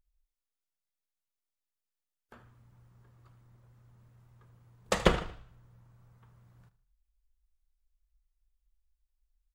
Door Slam - This is the sound of a door slam.